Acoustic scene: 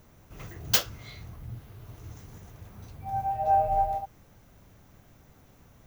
elevator